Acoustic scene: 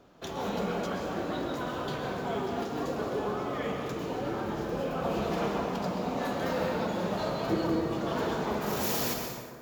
cafe